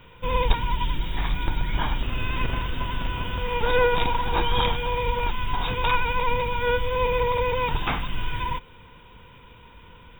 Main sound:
mosquito